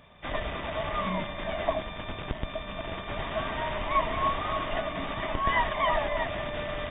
radio reception noise with alien girls voices modulations
electronic algorithmic sonic objects
radio-astronomy, exomusicology, alien-voices, sonic-object, alien-girl